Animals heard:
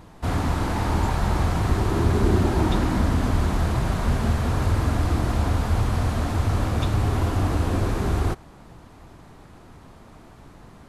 Red-winged Blackbird